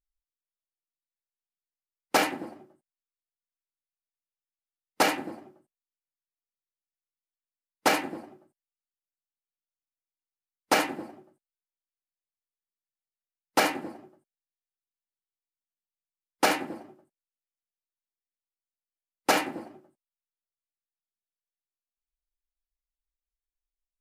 21 Slam Salute
1 Minute sample loop of a table slam (putting a cup on a steel table next to an iPod 5 microphone), Easter Saturday, Neutral Bay, Sydney, Australia.
City, 1-Minute, Table, Salute, City-of-Sydney, Australian-Government, Slam, Steel, Minute, 21-Gun, Australia, Gun, Tin, Cup, Sydney, 21-Gun-Salute, 21